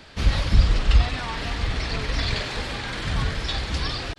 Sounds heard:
wind